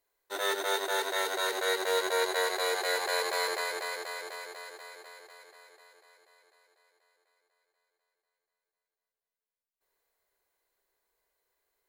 Breathy Riser
One octave riser in key of C made with granular synthesis from samples I got off this website :)
build, dance, drop, dubstep, edm, house, riser, suspense, tension, trance, trippy